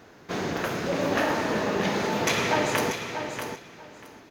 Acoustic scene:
subway station